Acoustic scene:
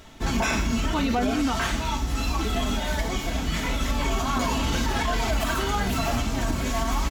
restaurant